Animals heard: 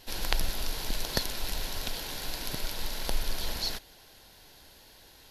Hawaii Amakihi